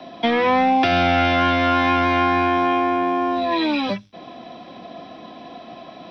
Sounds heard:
guitar, plucked string instrument, musical instrument, music